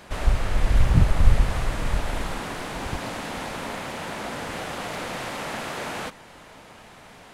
Park Walk
Walking with my Zoom H4n between a river and a stream on a Spring morning in June.
birds, field-recording, walk, river, forest, nature